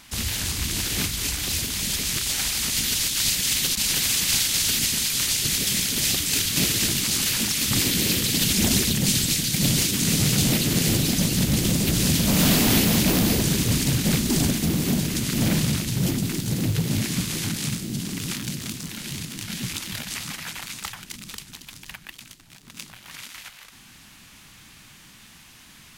a sound design for fire, flaring up, burning flame, conflagration. some of the sound material was processed with a set of bandpass filters controlled by LFOs and then modulated with filtered white noise and some chaotic noise functions. other sound material from the recordings was processed with several waveshaping abstractions in PD and modulated with filtered feedback.
competition, field-recording, fire, noise, processed